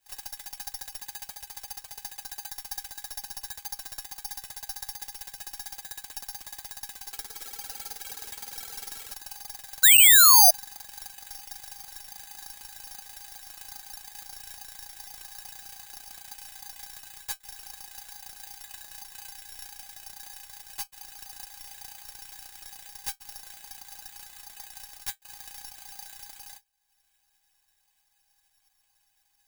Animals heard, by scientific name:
Polysarcus denticauda